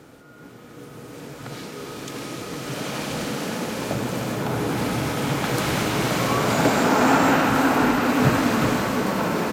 MITSUBISHI IMIEV electric car ACCELERATE into pass by
electric car ACCELERATE
ACCELERATE, car, electric